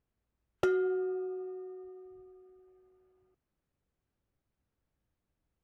hit a pan